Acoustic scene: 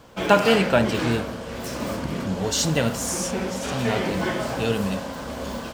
restaurant